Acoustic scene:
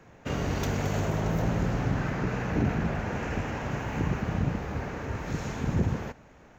street